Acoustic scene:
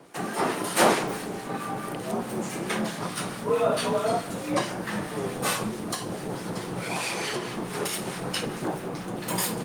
restaurant